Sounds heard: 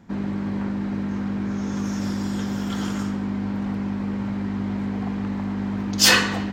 coffee machine, microwave